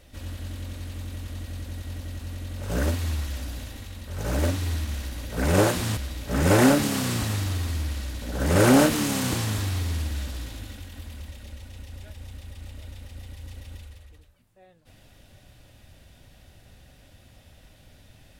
V8 Lotus Sports Car Auto Engine Revs
Sports car revving engine. Thanks to user wikusv for the recording. I did some de-clipping and M-S matrixing to turn it into a stereo file.
revving, sports-car, car-engine, engine-revs